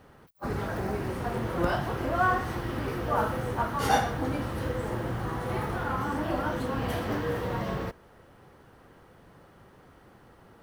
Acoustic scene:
crowded indoor